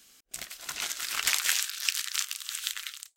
Paper Crumpling
Crumpling a piece of paper.
crumple, crumpling, high-quality, page, paper, sheet